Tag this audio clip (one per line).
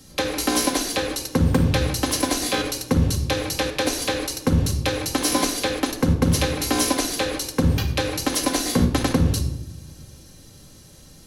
bass
drum
drumbeat
breakbeat
drumloop
jungle
drumloops
drums
beats
snare
breakbeats
beat
drum-loop